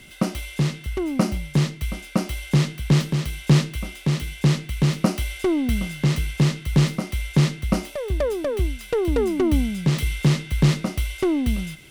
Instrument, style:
drum kit, afrocuban